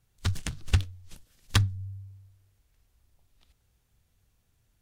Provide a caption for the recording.
Balloon sequence 3
Balloon sequence - Zoom H2
Balloon, fighting, movement